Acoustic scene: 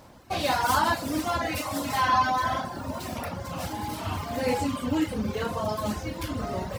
cafe